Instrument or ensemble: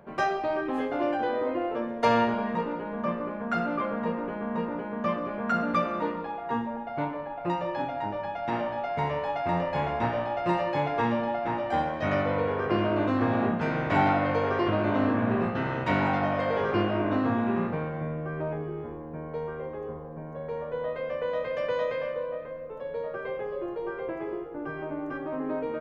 solo piano